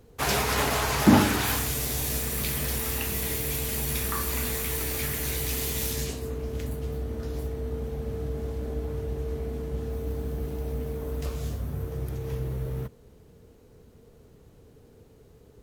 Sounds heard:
running water, toilet flushing